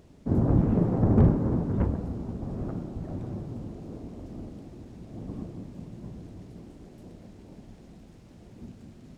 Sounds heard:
thunder, thunderstorm